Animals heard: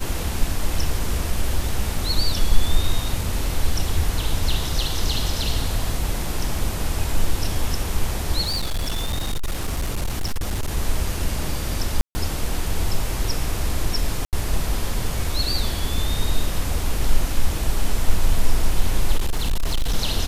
Eastern Wood pewee, Ovenbird